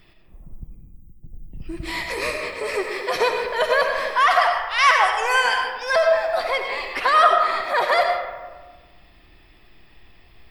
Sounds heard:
gasp, breathing, respiratory sounds